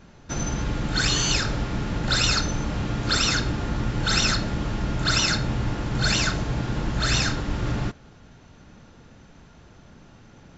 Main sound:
slide rail